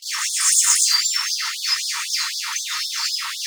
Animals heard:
Hermit Thrush, Ovenbird, Red-eyed Vireo